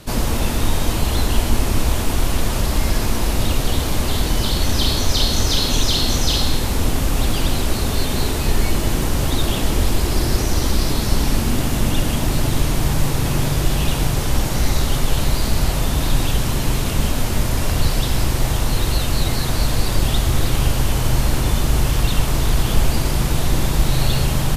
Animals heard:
Black-throated Blue Warbler, Eastern Wood pewee, Mourning Warbler, Ovenbird, Red-eyed Vireo